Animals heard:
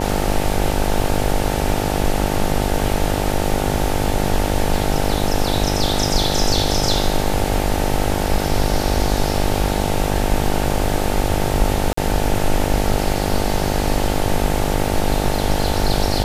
Ovenbird, Swamp Sparrow